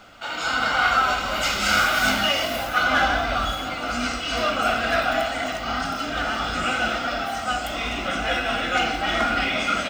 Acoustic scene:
cafe